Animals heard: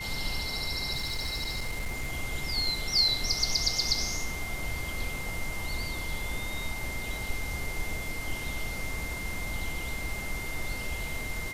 Black-throated Blue Warbler, Blackburnian Warbler, Eastern Wood pewee, Ovenbird, Pine Warbler, Red-eyed Vireo